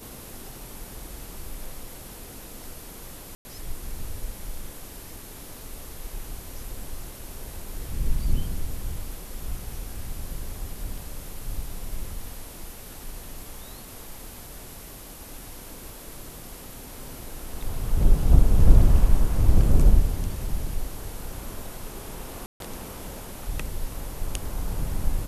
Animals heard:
Hawaii Amakihi